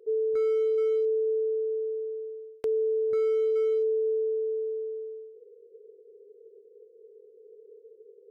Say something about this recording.
Sound with echo which augments little by little. Change of tempo and repetition (10). There is an effect which allows to melt in closing.
echo, sound